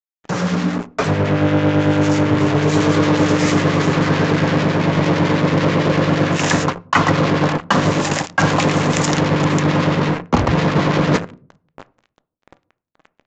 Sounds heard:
microwave